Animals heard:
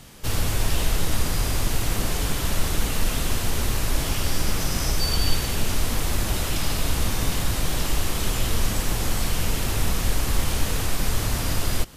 Black-throated Green Warbler